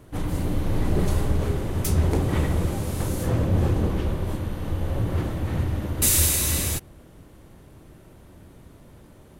Metro-Ligne-7-Palais-Royal-Jussieu
Enregistrement sur la ligne 7 entre Palais Royal et Jussieu
metro, paris, subway, train, tunnel, underground